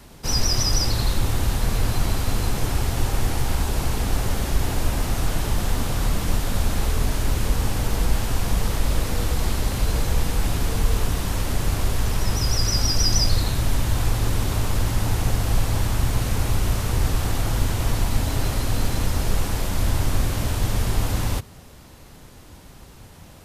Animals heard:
Mourning Dove, Yellow-rumped Warbler